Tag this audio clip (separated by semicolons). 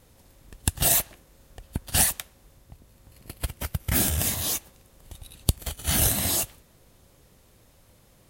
carrot; cook; cooking; cuisine; cutting; eat; eplucher; eplucheur; food; kitchen; knife; legumes; nourriture; organic; peeler; peeling; slicing; vegetable; vegetables